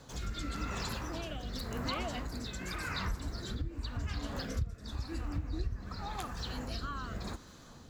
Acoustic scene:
park